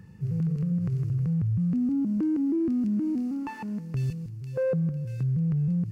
Micron Flute 1
Alesis Micron Stuff, The Hi Tones are Kewl.
ambient, acid, electro, micron, chords, idm, bass, kat, leftfield, beats, alesis, base, synth, glitch